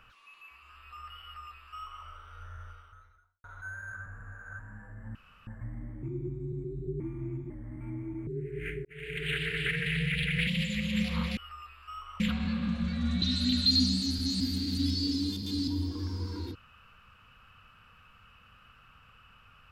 ambience regarding coming and going of alien spaceships
alien, outerspace, sf, space-ships